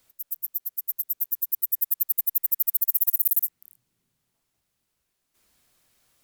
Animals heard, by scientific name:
Platystolus martinezii